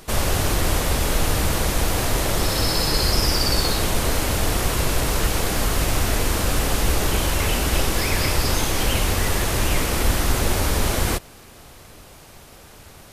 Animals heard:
Black-headed Grosbeak, Hermit Warbler, Orange-crowned Warbler